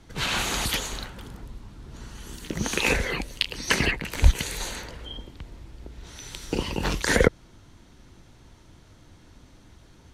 Bull Dog Licking Himself 2
My old english bull dog licking himself, recorded up close. Very good for gross monster sounds.
big, breathe, breathing, bull, close, creature, deep, dog, gross, horror, licking, monster, pet, up